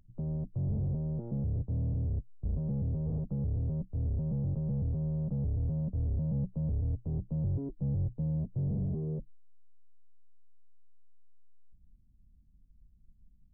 distorted square bassline
Distorted square synth bass melody
synth-melody, synthesizer-melody, distorted, melody, melodic, house, synthesizer-loop, loop, filtered, electronic, bass-melody, synth-loop, synth, 128bpm